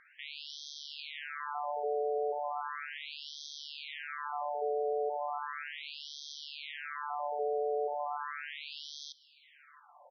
Transistor Organ Violin - D3
Sample of an old combo organ set to its "Violin" setting.
Recorded with a DI-Box and a RME Babyface using Cubase.
Have fun!
70s, analog, analogue, combo-organ, electric-organ, electronic-organ, raw, sample, string-emulation, strings, transistor-organ, vibrato, vintage